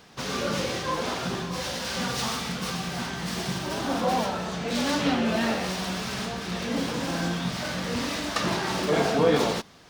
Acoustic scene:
cafe